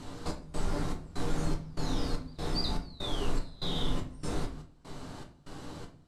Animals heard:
Rufous-collared Sparrow